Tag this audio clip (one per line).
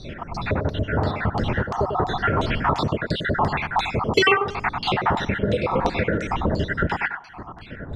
honks
throaty
horn
truck